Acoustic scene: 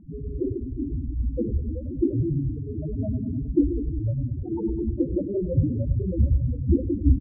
restaurant